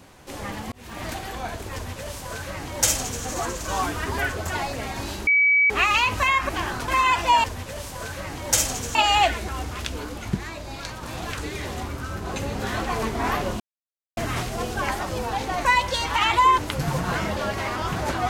Thailand Bangkok side street market walla voices +vendor shouting periodically close WARNING LOUD, and distant traffic